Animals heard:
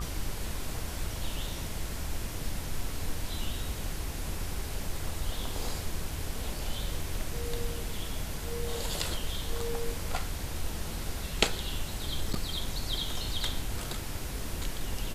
Mourning Dove, Ovenbird, Red-eyed Vireo